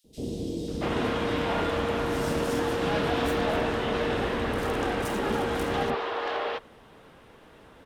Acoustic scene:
crowded indoor